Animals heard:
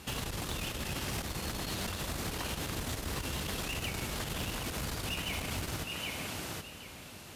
American Robin, Red-eyed Vireo